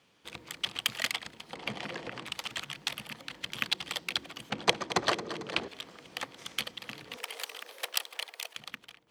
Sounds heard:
computer keyboard, typing, domestic sounds and home sounds